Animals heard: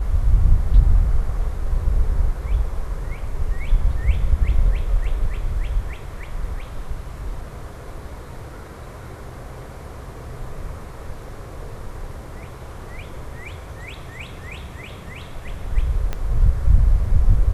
Northern Cardinal, Red-winged Blackbird